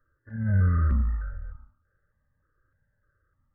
Alien Cow 1
The large bovine slowly wanders past the intergalactic hero while it chews cud with all six of it's mouths. If this describes your sound needs you've found the perfect sound.
alien, animal, ethereal, future, futuristic, grunt, moo, noise, sci-fi, science-fiction, space, strange